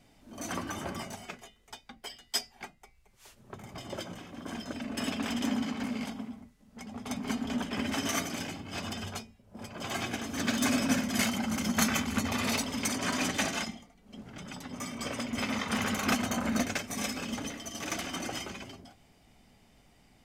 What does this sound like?
Sound: dinner wagon
Loc: studioH//Budapest
diner, hotel, dinner, wagon, restaurant